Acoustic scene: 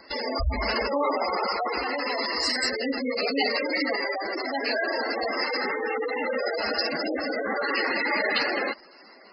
subway station